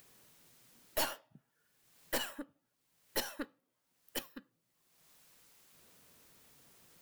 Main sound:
cough